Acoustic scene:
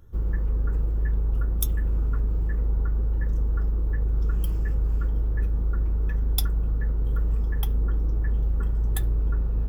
car